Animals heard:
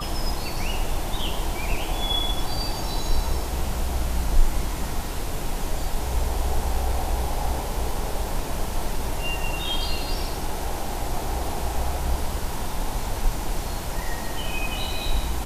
Black-throated Green Warbler, Hermit Thrush, Scarlet Tanager